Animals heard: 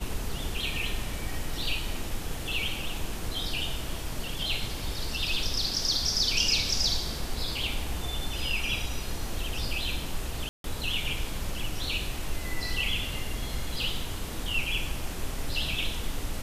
Hermit Thrush, Ovenbird, Red-eyed Vireo